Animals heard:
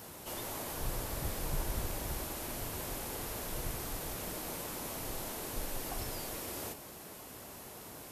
Rock Wren